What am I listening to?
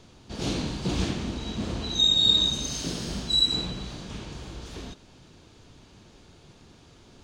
Underground Trains Binaural
Binaural recording of two passes from left to right of underground trains in London. Headphones essential
trains, underground, binaural